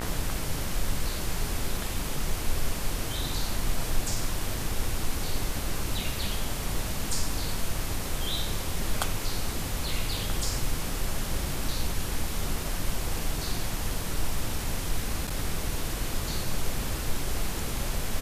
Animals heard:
Blue-headed Vireo, Eastern Chipmunk